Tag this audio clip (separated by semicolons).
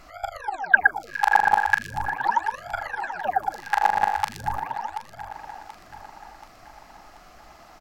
machine; electronic; robot; scan; scifi; sci-fi; malfunction; alien; trill